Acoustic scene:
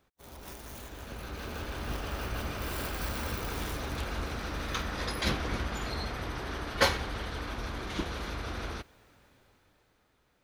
residential area